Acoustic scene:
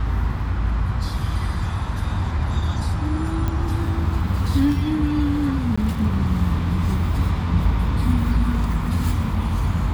car